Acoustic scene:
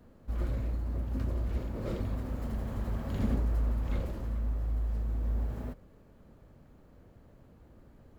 bus